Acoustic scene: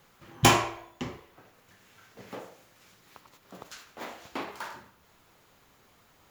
restroom